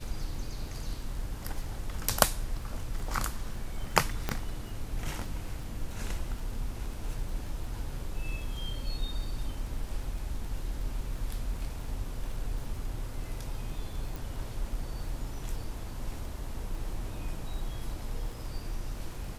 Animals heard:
Black-throated Green Warbler, Hermit Thrush, Ovenbird